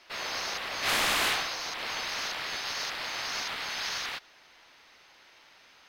Modular Noise Bits Raw File
This is the raw noise file from which the other samples were cut from. It was made in Glitchmachines Quadrant, a virtual modular plugin.
experimental, sound-design, noise